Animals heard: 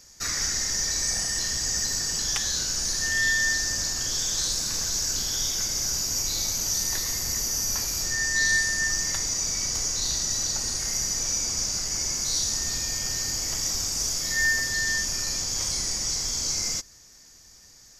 Cinnamon-throated Woodcreeper